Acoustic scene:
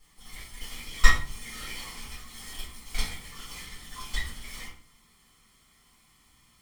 kitchen